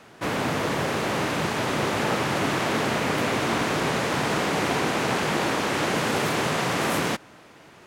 medium heavy wind gusts 2
The sound of birds and trees in strong wind gusts. Recorded using the Zoom H6 MS module.
gale, gusts, trees, windy